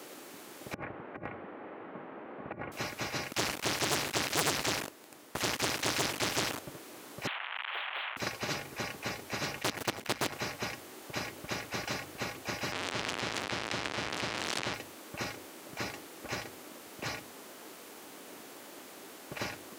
Haptic Feedback
Cell phone vibrating on a hard surface, recorded from within.
I put a HTC Wildfire smartphone on top of a turned-over plastic IKEA bin and a Zoom H2 under it.
touchpad, communication, type, input, typing, nokia, phone, handy, cell, interaction, telephone, device, touchscreen, vibrator, smartphone, technology, mobile, touch-screen, vibration, touch-pad